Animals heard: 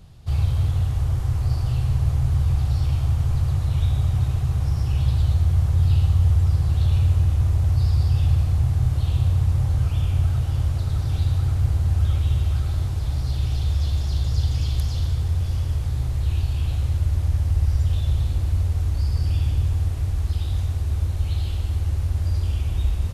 Ovenbird, Red-eyed Vireo